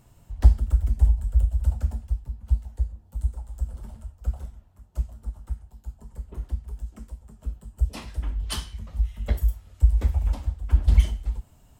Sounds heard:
door open close, footsteps, keyboard typing